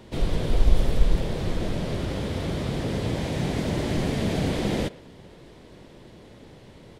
WindDec14th20154AM
A bunch of gusts as a warm moist mass of air from the south steamrolls over southern Illinois on, believe it or not, December 14th 2015. The temperature outside when I recorded this was 65 degrees! Not quite the norm for this time of year. Recording made with the Handy Zoom H4N recorder using the internal microphones.
winter, wind, field-recording, nature, bleak, weather, gusts